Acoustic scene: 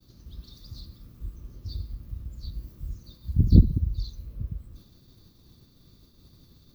park